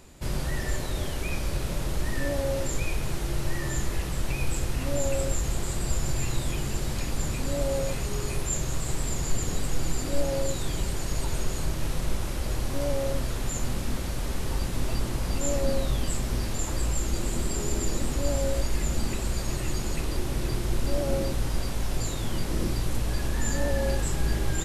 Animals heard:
Azara's Spinetail, Scrub Tanager, unidentified bird